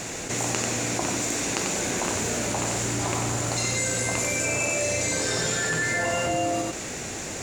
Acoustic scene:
subway station